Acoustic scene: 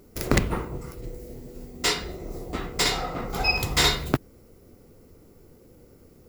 elevator